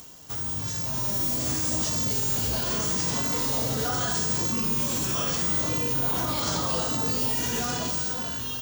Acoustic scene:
cafe